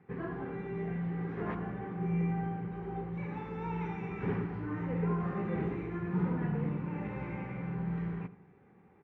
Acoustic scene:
cafe